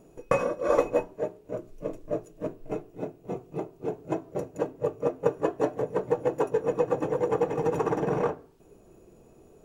Glass - Spinning 04
A glass spinning until it stops - wooden surface - interior recording - Mono.
Recorded in 2001
Tascam DAT DA-P1 recorder + Senheiser MKH40 Microphone.
beerglass, glass, spinning